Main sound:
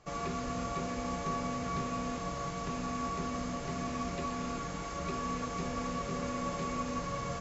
slide rail